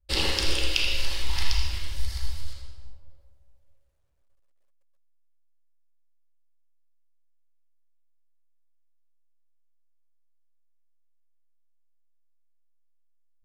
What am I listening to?
In the Slimy Belly of the Machine
Using Logic, I manipulated the sound of a Chobani Flip being stirred into the ambient sound of a cavernous, slimy factory. You can hear echoing footsteps of somebody running, the mechanical thuds of machinery, and the wet sounds of slime. Original recorded with a Tascam DR-40.
factory, footstep, slime, squash, wet